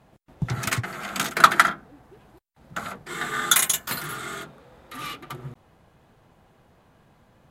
Sound Description: Put money in a parking ticket machine and printing a parking ticket
Recording Device: Zoom H2next with xy-capsule
Location: Universität zu Köln, Humanwissenschaftliche Fakultät, Herbert-Lewin-Str.
Lat: 50,9345
Lon: 6,9219
Recorded by: Sandra and edited by: Sandra and Andreas